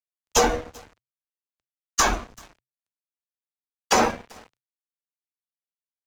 Simple effect of bullet that hits the car :) I just made it because I could not find it here.